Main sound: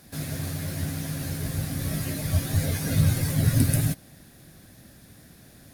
laughter